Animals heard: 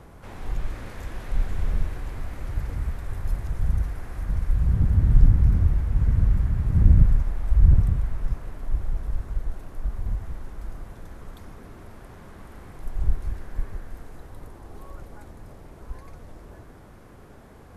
Canada Goose